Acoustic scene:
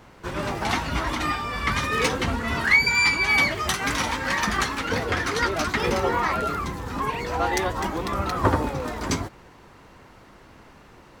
park